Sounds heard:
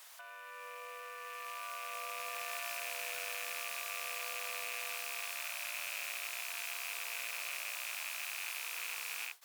piano, keyboard (musical), musical instrument, music